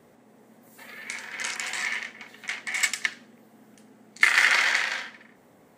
DiceRollingSounds Wood
This file contains the sounds of various dice rolling on a wood surface.
Dice rolling sounds. Number of dice: 1, 5, and 10+ samples. Type of dice: d2 (coin), d4, d6, d8, d10, d12, d20, d100 (two d10's). Rolling surfaces: wood, tile, and glass.
d10, d100, d12, d20, d4, d6, dice, die, game, roll, rolling, rpg, throw, throwing